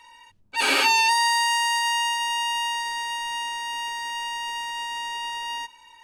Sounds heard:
bowed string instrument, musical instrument, music